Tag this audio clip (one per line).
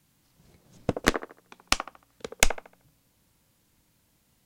box
case
closing
gun